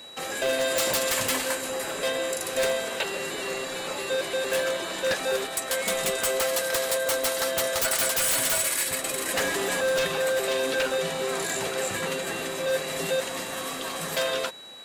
Casino slots sound effects
My latest sound effect of casino related sounds. This shows the real sounds of a Las Vegas casino, in the slot machine section.
Sounds effect created for Slotsify
slots, sounds